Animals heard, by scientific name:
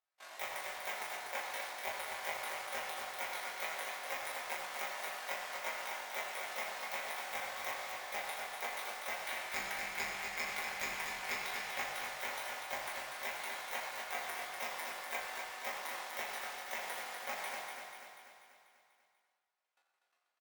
Phaneroptera falcata